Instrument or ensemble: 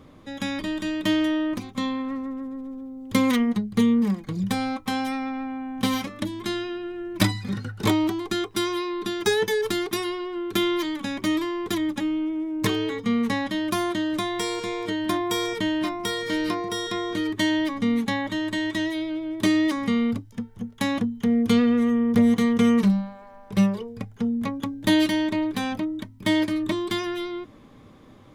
acoustic guitar